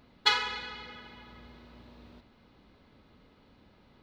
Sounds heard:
vehicle horn and car horn and honking, car, motor vehicle (road), vehicle, alarm